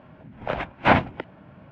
Jump, landing in snow01
Landing in the snow after a jump.